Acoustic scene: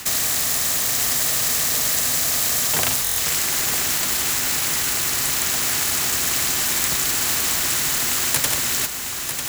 kitchen